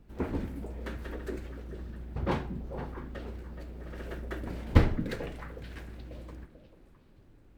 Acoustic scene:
kitchen